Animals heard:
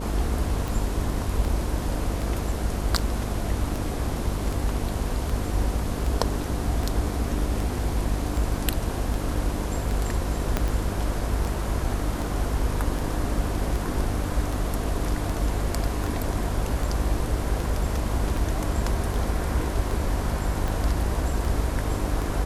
Black-capped Chickadee